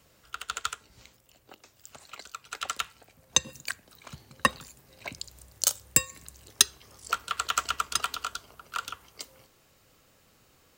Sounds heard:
cutlery dishes, keyboard typing